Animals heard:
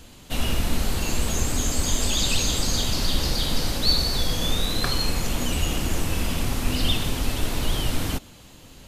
Black-and-white Warbler, Eastern Wood pewee, Ovenbird, Red-eyed Vireo